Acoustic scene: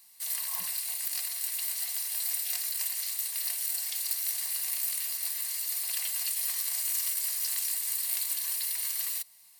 kitchen